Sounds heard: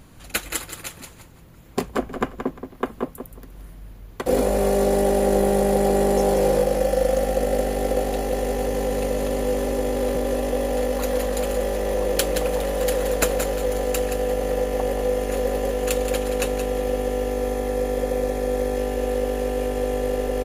coffee machine, keyboard typing